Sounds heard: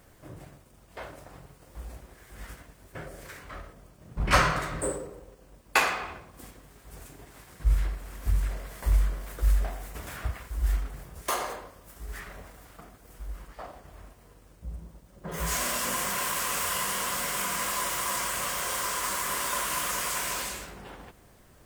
door open close, footsteps, light switch, running water